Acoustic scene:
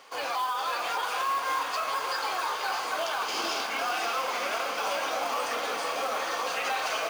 restaurant